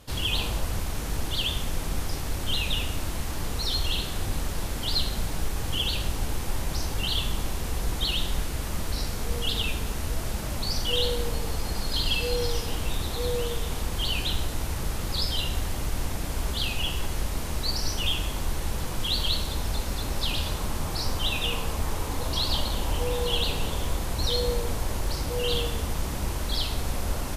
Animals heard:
Common Yellowthroat, Mourning Dove, Ovenbird, Purple Finch, Red-eyed Vireo, Yellow-rumped Warbler